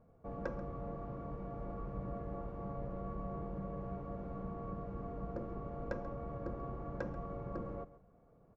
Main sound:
valve